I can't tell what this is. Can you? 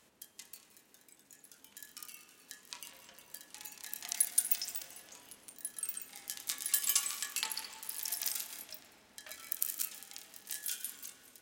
Dropped, crushed egg shells. Processed with a little reverb and delay. Very low levels!
crackle, crush, drop, eggshell, splinter